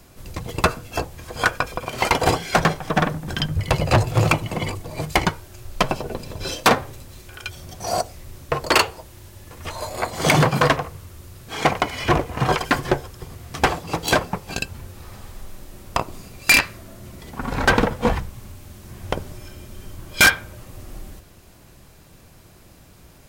Moving rock holds in bucket